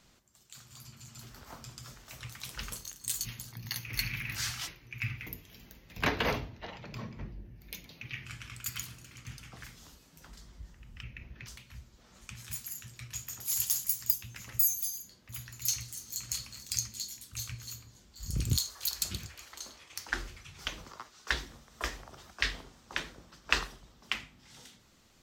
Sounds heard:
footsteps, keyboard typing, keychain, window open close